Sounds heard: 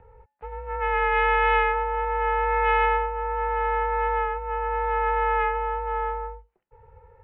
trumpet, brass instrument, musical instrument, music